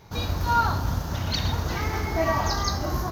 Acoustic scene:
park